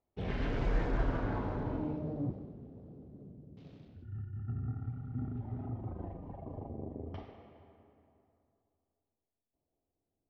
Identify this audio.
Dragon Roar
Something i threw together for a personal project i was working on. I couldn't find any high quality samples of a Dragon so i decided to make my own.
This was created using Ableton and contains the following sounds:
A Dog Growling
A lion Roar
A Horse Grunting
An Elephant Vocalising
A Flamethrower Sound
The combining, layering and processing of the sounds were all done by myself within my DAW.
I hope those of you who find this are able to make great use of it.
Sound-Design, Fantasy, Dragon, Roar, Fire, Growl, Monster